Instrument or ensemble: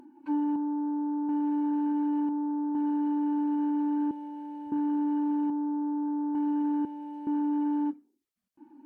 renaissance organ